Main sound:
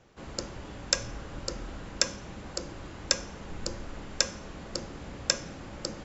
valve